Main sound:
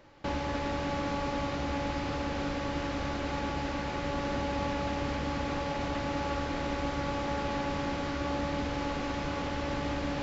fan